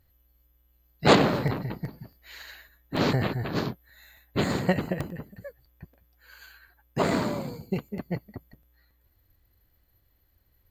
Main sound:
laughter